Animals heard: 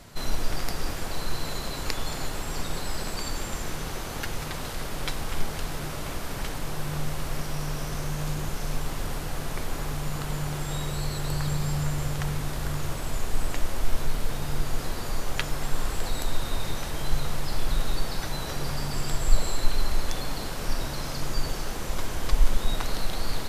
Black-throated Blue Warbler, Blackburnian Warbler, Golden-crowned Kinglet, Northern Parula, Winter Wren